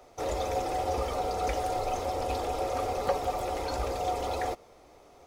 Shower Water Running Drip Toilet
drip, running, shower, toilet, water